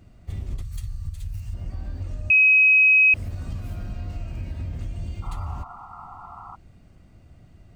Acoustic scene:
car